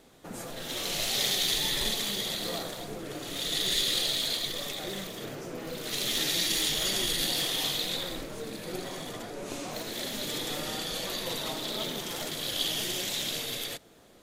a robot moving and balancing on a single ball, recorded at an exhibition